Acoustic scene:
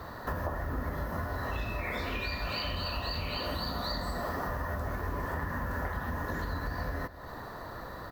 park